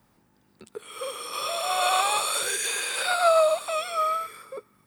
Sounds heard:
breathing, respiratory sounds